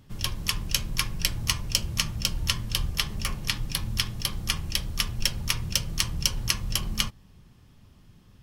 Toaster oven timer and ding
A toaster oven timer ticks down and dings.
alarm, ding, kitchen, time, timer, toaster, toaster-oven